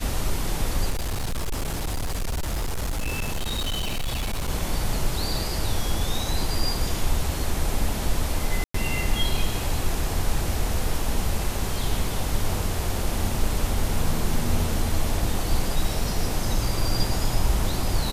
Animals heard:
Black-throated Green Warbler, Eastern Wood pewee, Hermit Thrush